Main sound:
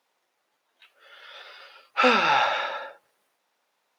sigh